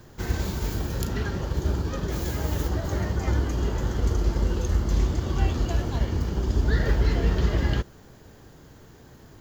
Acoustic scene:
residential area